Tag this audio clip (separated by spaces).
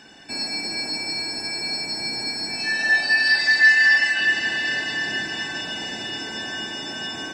atmosphere deep drama dramatic horror movie music scary sci-fi soundscape space